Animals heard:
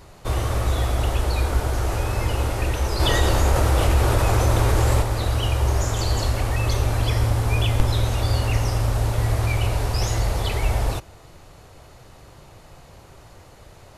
Gray Catbird